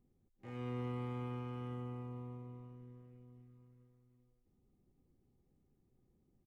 Cello - C3 - bad-dynamics
Part of the Good-sounds dataset of monophonic instrumental sounds.
instrument::cello
note::C
octave::3
midi note::36
good-sounds-id::4344
Intentionally played as an example of bad-dynamics
C3, cello, good-sounds, multisample, neumann-U87, single-note